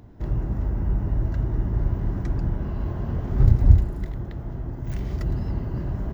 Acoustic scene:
car